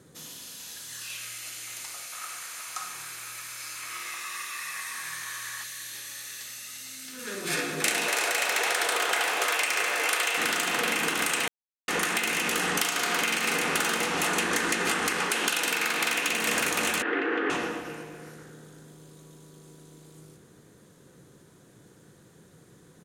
Field-recording of the water closet rinsing system at ESART, Escola Superior de Artes Aplicadas do Instituto Politécnico de Castelo Branco.
This piece was performed by Tiago Morgado, who controlled the water tap.
Recording on a Olympus LS-10 by Than.
resonance, special, loud, noise, fieldrecording, resonator, water